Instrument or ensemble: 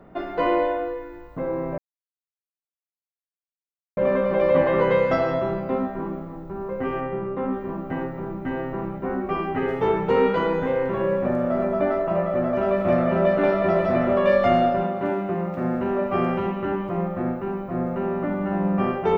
solo piano